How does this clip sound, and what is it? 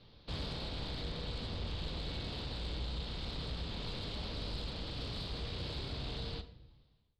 AkasakaHieJinjaCicadas 4mics
The sound of summer in Japan. Surrounded by cicadas everywhere in the quiet grounds of Sanno Hie Jinja in Akasaka, Tokyo I recorded this with 4 mics. Mixed it down and ran it through a compressor/limiter.